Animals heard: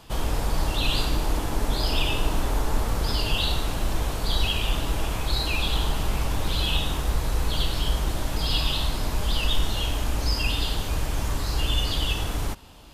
Black-and-white Warbler, Red-eyed Vireo